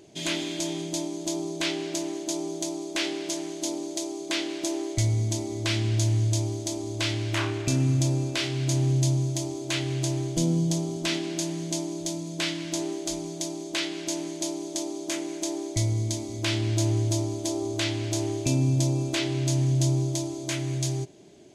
Loop DreamWorld TheCircus 04
A music loop to be used in storydriven and reflective games with puzzle and philosophical elements.
game, gamedev, gamedeveloping, games, gaming, indiedev, indiegamedev, loop, music, music-loop, Philosophical, Puzzle, sfx, Thoughtful, video-game, videogame, videogames